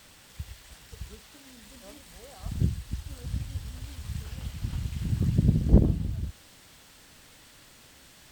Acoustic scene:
park